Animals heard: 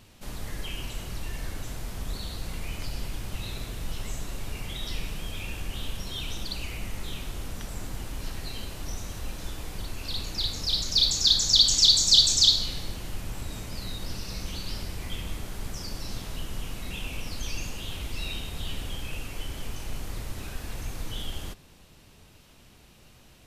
Black-throated Blue Warbler, Ovenbird, Red-eyed Vireo, Scarlet Tanager